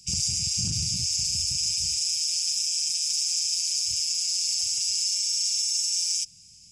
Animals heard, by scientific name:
Cicada barbara